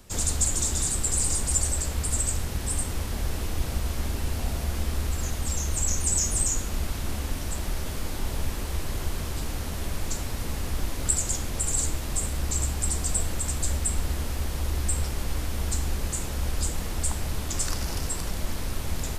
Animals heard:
Blackburnian Warbler